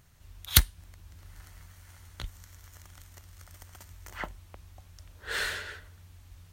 Lighting a cigarette
This is just me lighting a cigrette, taking a puff and blowing it out!
Enjoy!
big sized bic lighter, Marlboro gold cigarette
spark, tobacco, burning, ignition, cigarette, smoking, lighter